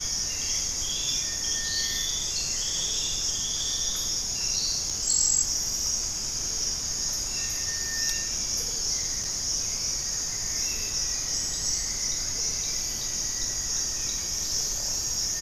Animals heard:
Amazonian Motmot, Black-faced Antthrush, Hauxwell's Thrush, Rufous-fronted Antthrush